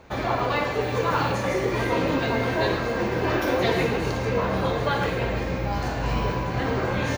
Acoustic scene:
crowded indoor